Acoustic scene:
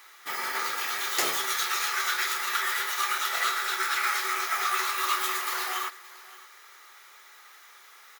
restroom